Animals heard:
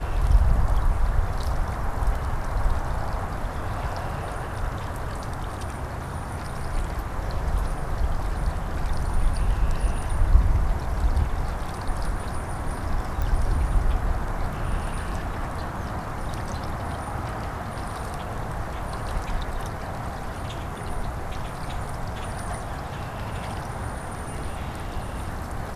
Common Grackle, Tufted Titmouse